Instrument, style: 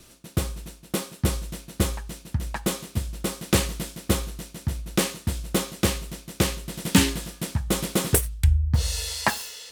drum kit, rock